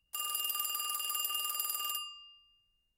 Phone Ringing #3
ring, phone, noise, ringing